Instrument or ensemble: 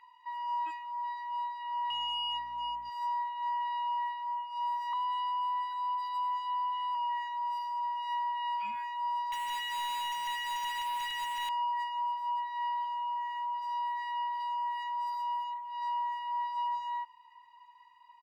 wine glasses